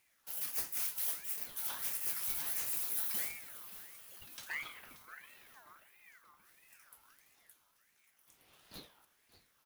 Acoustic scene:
restroom